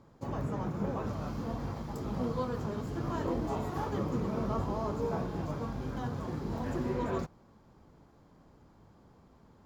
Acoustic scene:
crowded indoor